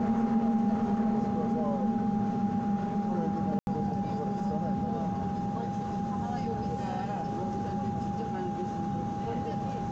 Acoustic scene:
subway